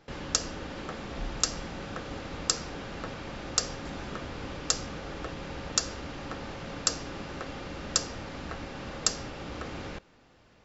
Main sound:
valve